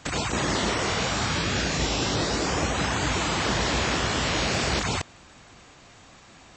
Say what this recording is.
Random noise generator